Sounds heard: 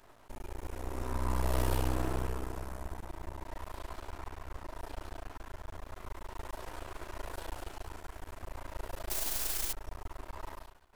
truck, motor vehicle (road), vehicle